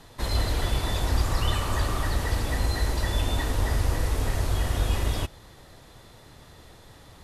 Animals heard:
American Goldfinch, Black-capped Chickadee, Gray Catbird, Pileated Woodpecker